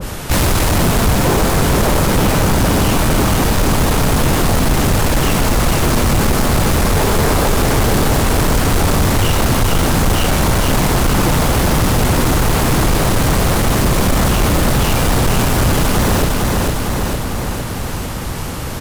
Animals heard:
American Robin